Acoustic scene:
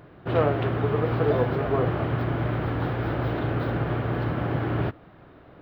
subway